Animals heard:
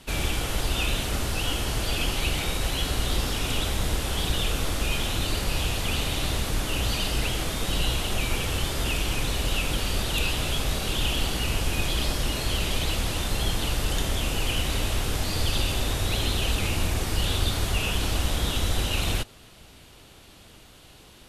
Eastern Wood-Pewee, Red-eyed Vireo